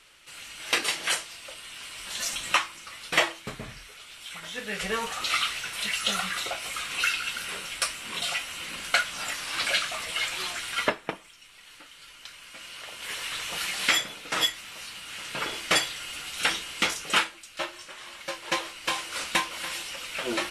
washing dishes 241210
24.12.2010: between 15.00 and 20.00. christmas eve preparation sound. my family home in Jelenia Gora (Low Silesia region in south-west Poland).
washing dishes sound.
christmas, domestic-sounds, wash, washing, water